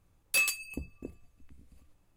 cling-bounce
Dropped and threw some 3.5" hard disk platters in various ways.
Cling and bouncing noise
drop, cling, bounce